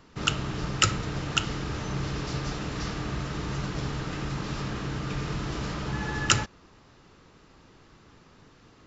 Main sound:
valve